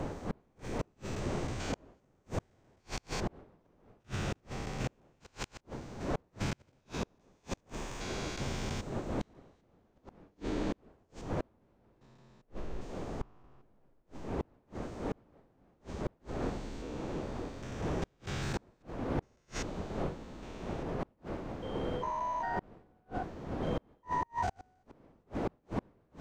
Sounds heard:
keyboard typing, phone ringing, window open close